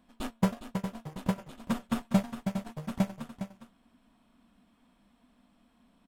Percussive Loop 140BPM
I was bored and made this loop on FL Studio.
I made this loop using no drum samples. (Adding some effects to little motor sound i recorded)
For making this, you mainly need Gross Beat with Drum Loop preset on volume (the bottom one) section. I have explained all the presets I used for this in the sound I have linked below.
The another loop drum loop i made using this and layering some drum samples
Original motor sound that i used for making this